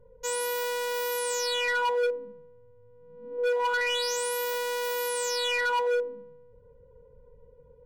Itchy Ass Crack
I think I just didn't give a crap when I was naming this sound xD Its annoying, like that itch you just can't scratch!
bee, buzz, annoying, oscillating, fly